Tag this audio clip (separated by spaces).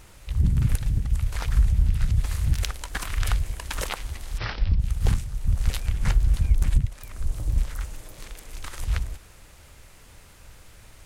footsteps hiking walking